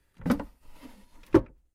The lid of an ice-maker opening.
Recorded with a Zoom H1 Handy Recorder.